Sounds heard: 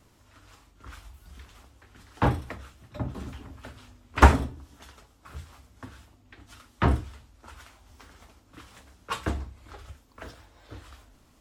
footsteps, wardrobe drawer open close